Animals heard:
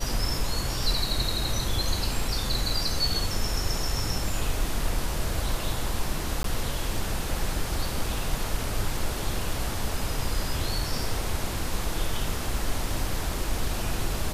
Black-throated Green Warbler, Red-eyed Vireo, Winter Wren